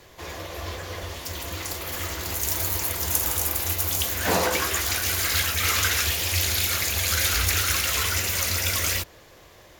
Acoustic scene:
restroom